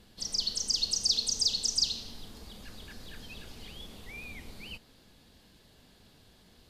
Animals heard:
American Robin, Black-throated Blue Warbler, Ovenbird, Rose-breasted Grosbeak, Wood Thrush